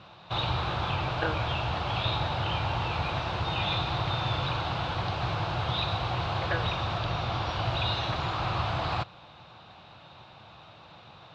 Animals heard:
Blue Jay, Eastern Towhee